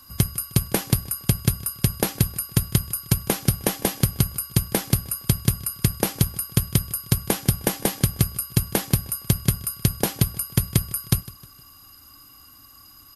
11-8 beat d extended
A drum pattern in 11/8 time. Decided to make an entire pack up.
08, 11-08, 11-8, 8, drum, kit, pattern